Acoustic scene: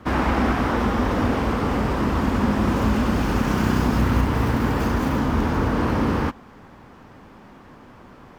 street